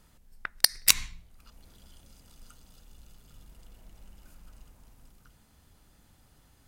Soda Opening
Opening up a can of Sprite. You can hear the carbonation after opening!
bottle, cola, fiz, fizz, decompression, carbonation, coca, sprite, can, pepsi, open, a, crack, sound, Coke